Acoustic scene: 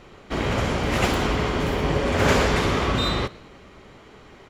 subway station